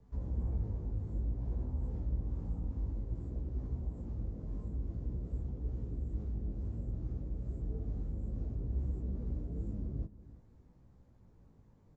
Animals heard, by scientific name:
Cicadatra atra